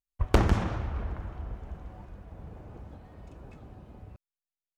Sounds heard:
fireworks, explosion